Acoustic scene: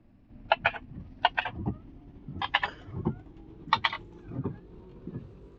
car